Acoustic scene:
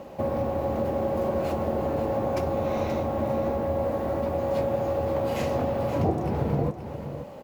bus